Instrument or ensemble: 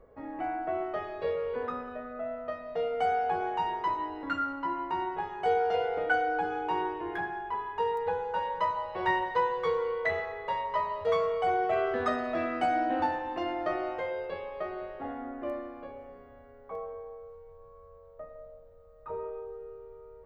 solo piano